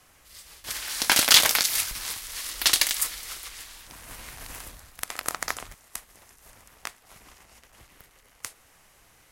Noise of a special protection envelope (this envelope contains a little bubbles and one can crack it so it sound like fireworks)